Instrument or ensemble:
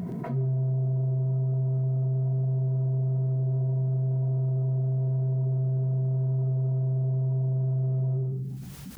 renaissance organ